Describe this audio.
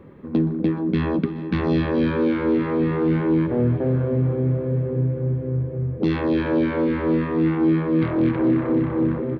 Space guitar noise. The question has always been…what is the space between space?